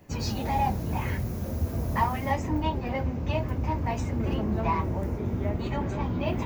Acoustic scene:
subway